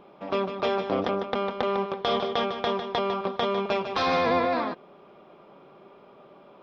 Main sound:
waves